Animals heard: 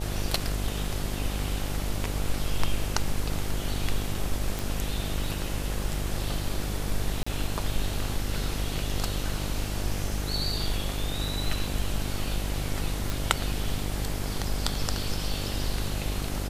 Eastern Wood pewee, Ovenbird, Red-eyed Vireo